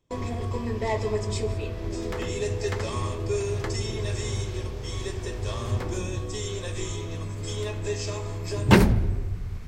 Tangier's best elevators in are all equipped by a radio…
Zoom H2 + Soundman OKM II
Tangier, Morocco - january 2011